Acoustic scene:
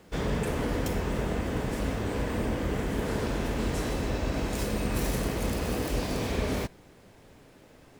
subway station